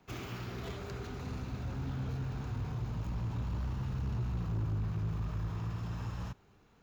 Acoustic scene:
street